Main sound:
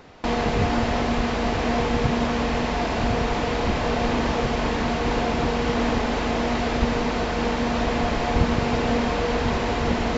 fan